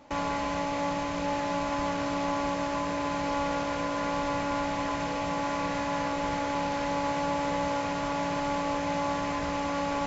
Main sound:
fan